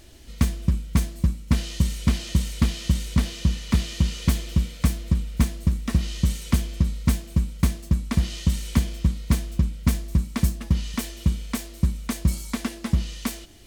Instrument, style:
drum kit, jazz